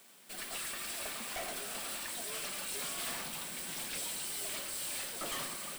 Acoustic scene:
kitchen